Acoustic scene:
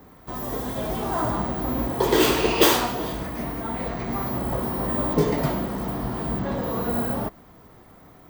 cafe